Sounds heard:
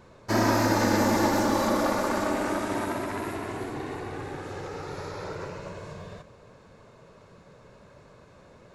aircraft, vehicle